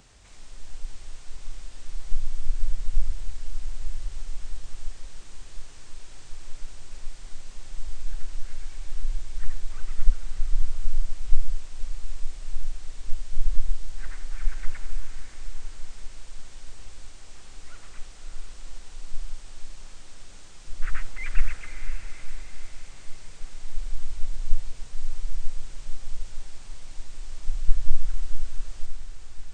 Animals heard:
Band-rumped Storm-Petrel